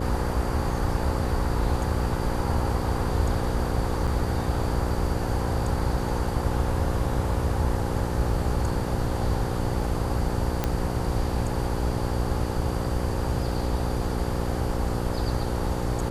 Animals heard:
American Goldfinch